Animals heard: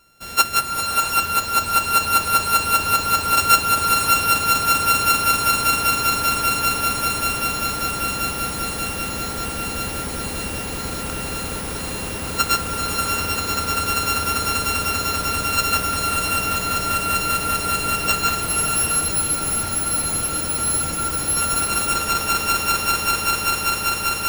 Yellow-spotted Bush Sparrow